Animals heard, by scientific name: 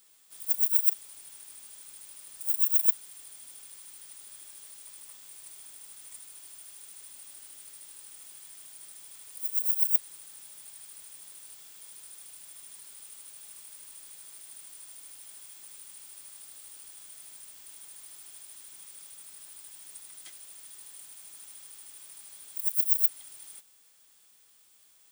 Parnassiana chelmos